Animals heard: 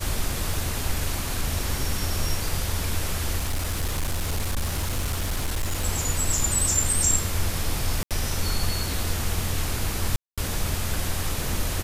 Black-throated Green Warbler, Blackburnian Warbler